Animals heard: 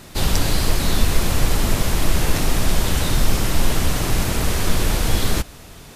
Common Yellowthroat, Ovenbird